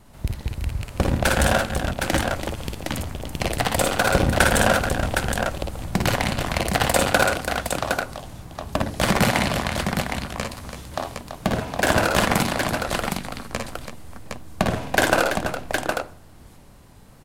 soundscape SGFR louna et laura
first soundscape made by pupils from Saint-Guinoux
france, cityrings, saint-guinoux, soundscape